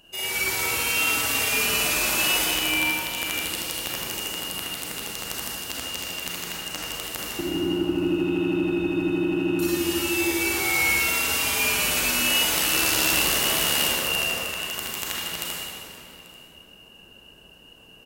pulsar synthesis 05
Sample generated with pulsar synthesis. A noisy burst which fades out into crackles and then repeats somewhat rhythmically with varying amounts of tonal drone.